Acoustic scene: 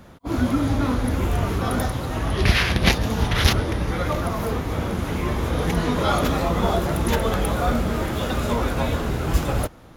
restaurant